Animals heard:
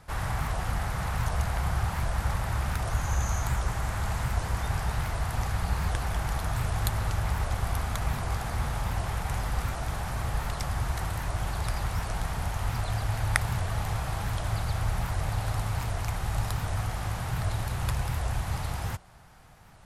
American Goldfinch, Blue-winged Warbler